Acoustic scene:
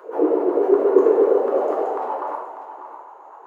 car